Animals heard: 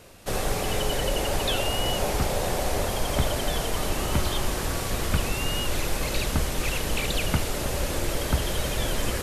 Blue-naped Mousebird, Brubru